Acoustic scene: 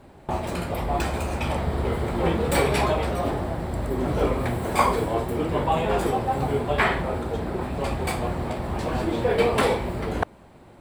restaurant